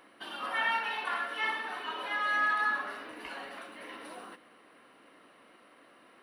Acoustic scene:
cafe